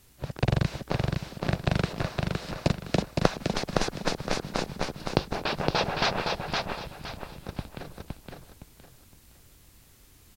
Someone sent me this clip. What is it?
touching a paper cup